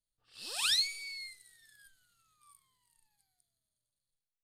whee whistle
one of those whistles that sounds like "whee"